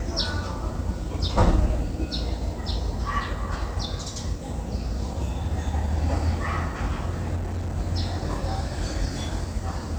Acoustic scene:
residential area